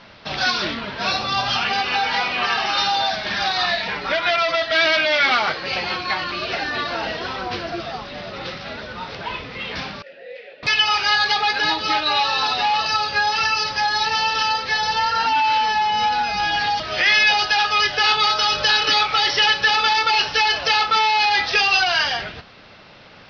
market banniata palermo ballarò vucciria background ambient voci urla
ballar, palermo, vucciria